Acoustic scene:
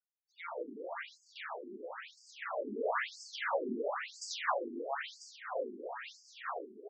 restaurant